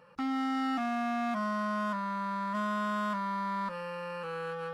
Gypsy 3 Clarinet 103bpm
From a recording I'm demoing at the moment.A clarinet walkdown. Part of a set.Recorded in Live with Snowball Mic.
walkdown, clarinet, melody